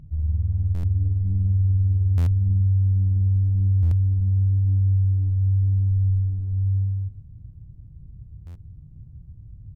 SteamPipe 5 SteamPad G#1
This sample is part of the "SteamPipe Multisample 5 SteamPad" sample
pack. It is a multisample to import into your favourite samples. A
beautiful ambient pad sound, suitable for ambient music. In the sample
pack there are 16 samples evenly spread across 5 octaves (C1 till C6).
The note in the sample name (C, E or G#) does indicate the pitch of the
sound. The sound was created with the SteamPipe V3 ensemble from the
user library of Reaktor. After that normalising and fades were applied within Cubase SX & Wavelab.